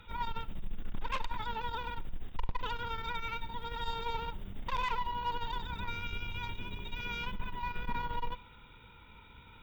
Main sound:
mosquito